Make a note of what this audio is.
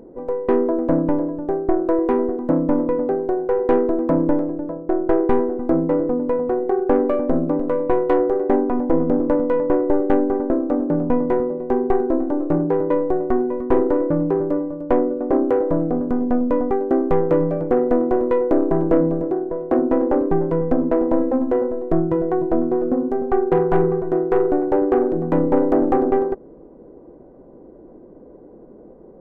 A thing I made from Otomata. It is a free sound maker.
pop, intro, tune